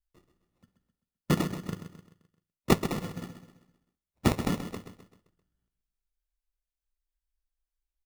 A small stack of books falling off a bench onto the floor. It's been recorded 4 different times in this file.